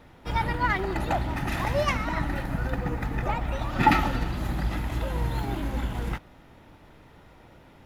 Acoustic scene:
park